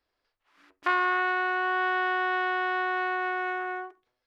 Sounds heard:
trumpet, brass instrument, musical instrument, music